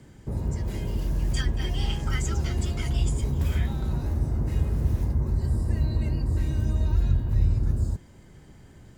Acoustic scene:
car